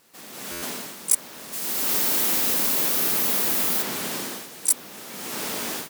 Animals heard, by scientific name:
Pholidoptera griseoaptera